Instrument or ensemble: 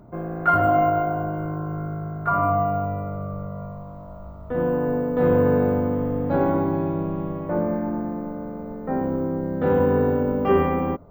solo piano